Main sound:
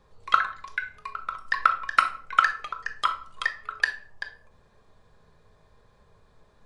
bird chirp